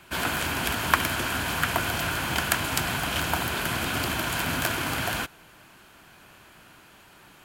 Midnight Rain, Mic on the Windowsill
Stereo recording via SONY Xperia XZ1 Compact